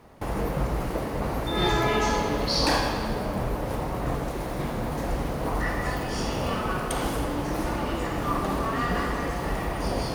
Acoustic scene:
subway station